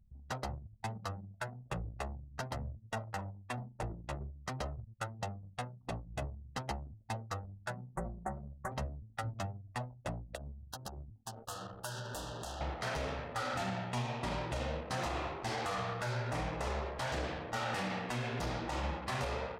Rhythmic metalic beat2
Metallic Rhythm generated using DPO and QMMG sequenced 0-CTRL. Enjoy!
erbe-verb, improvised, makenoise, morphagene, percs, qmmg, rhythmic